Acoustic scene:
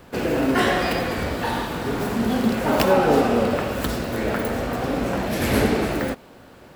subway station